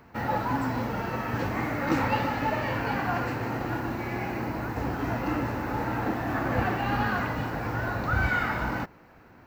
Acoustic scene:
park